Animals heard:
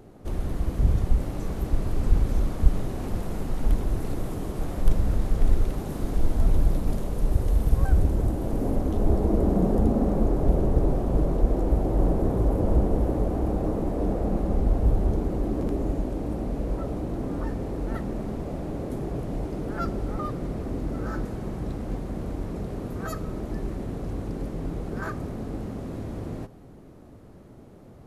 Canada Goose